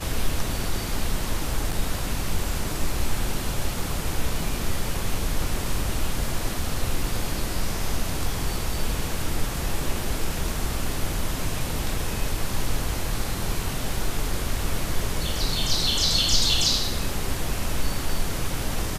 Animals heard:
Black-throated Green Warbler, Ovenbird